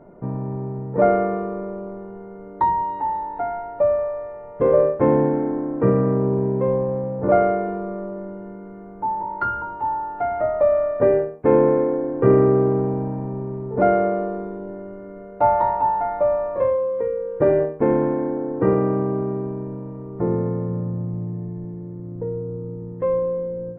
Street Gospel Hip Hip Piano - 75bpm - Bbmaj
bright, cool, gospel, happy, hip-hop, hiphop, jcole, keys, lo-fi, lofi, loop, lupe, miguel, piano, smooth